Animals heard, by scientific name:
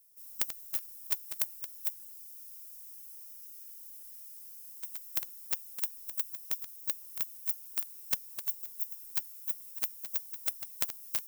Yersinella raymondii